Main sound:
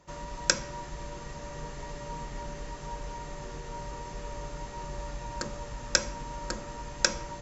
valve